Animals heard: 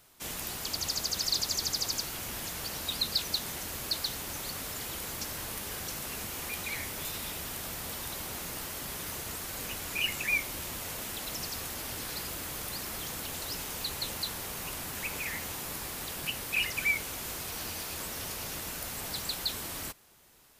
Common Bulbul, Scarlet-chested Sunbird